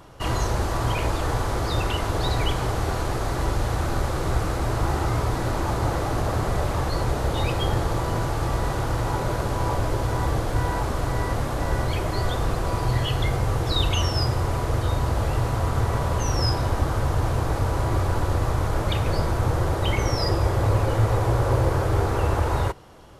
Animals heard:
Gray Catbird, Red-winged Blackbird